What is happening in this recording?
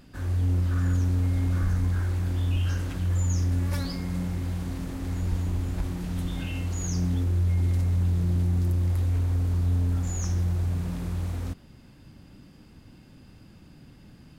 Turbo-prop airplane overhead
Turbo Prop Airplane overhead.
Airplane, Farm, Field-Recording, Turbo-Prop